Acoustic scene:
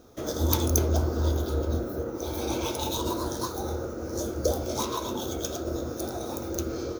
restroom